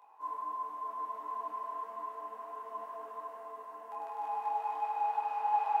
SciFi Ambience 14062016
Created with a Doepfer A-100 modular synthesizer sequenced by a Korg SQ-1 processed by a Zoom Multistomp MS-70CDR guitar multi-fx pedal, using the Particle and HD Reverb.
Audio source is a self-resonating, modulated Doepfer A-108 VCF8.
The reverbs ran in series.
The manual states that the Particle Reverb is based on the LINE6 M9 Particle Verb.
It's always nice to hear what projects you use these sounds for.
Please also check out my pond5 and Unity Asset Store profiles for more: